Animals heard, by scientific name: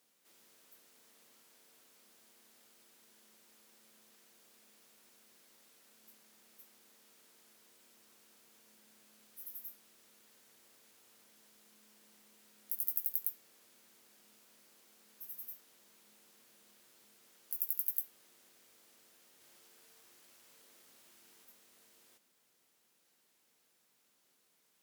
Ducetia japonica